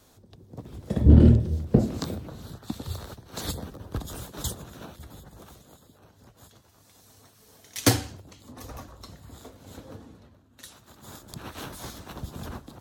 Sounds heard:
footsteps, keyboard typing, window open close